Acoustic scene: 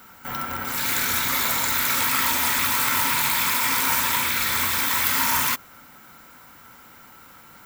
restroom